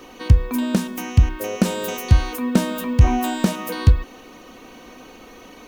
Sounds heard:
keyboard (musical), musical instrument, music